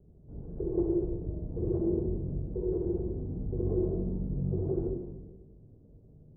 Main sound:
slide rail